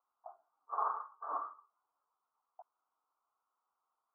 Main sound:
sniff